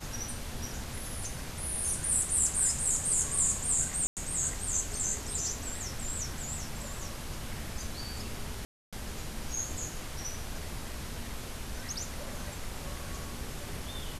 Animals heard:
Cabanis's Wren, Rufous-tailed Hummingbird, White-eared Ground-Sparrow